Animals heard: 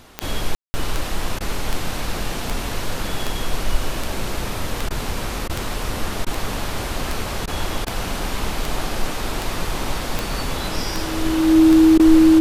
Black-capped Chickadee, Black-throated Green Warbler